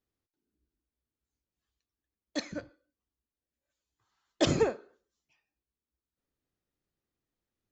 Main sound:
cough